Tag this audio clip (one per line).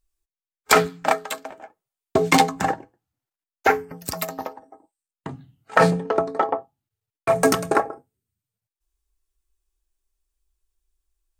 lumber
clatter
wood
vibrate
rattle
plank
clank
bounce
drop
fall